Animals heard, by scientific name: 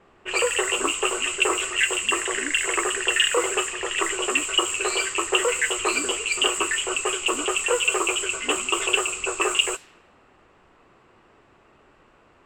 Boana bischoffi, Boana faber, Dendropsophus minutus, Leptodactylus latrans, Sphaenorhynchus surdus